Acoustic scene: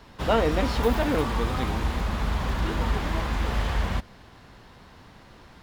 street